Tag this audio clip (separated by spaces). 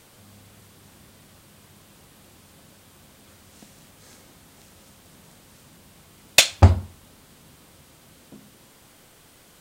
power electricity off speakers contact